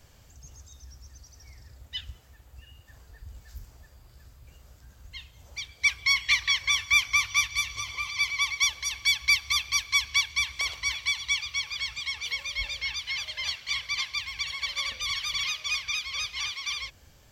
Brazilian bird - Gralha, recorded in Recanto da Saudade, in São Joaquim, Santa Catarina, Brasil.